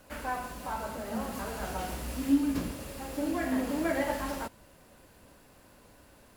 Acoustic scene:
restaurant